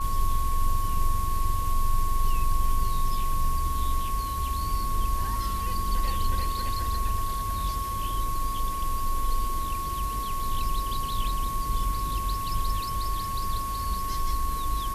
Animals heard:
Erckel's Francolin, Eurasian Skylark, Hawaii Amakihi